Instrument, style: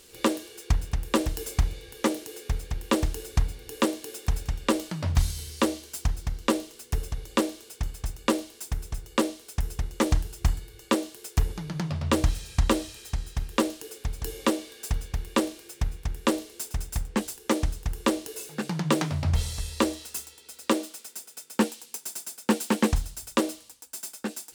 drum kit, rock